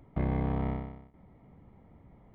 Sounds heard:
piano, keyboard (musical), musical instrument, music